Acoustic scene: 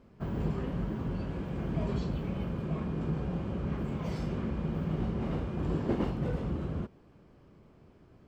subway